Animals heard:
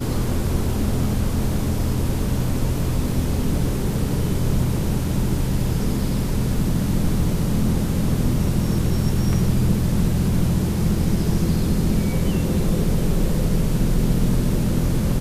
Black-throated Green Warbler, Dark-eyed Junco, Hermit Thrush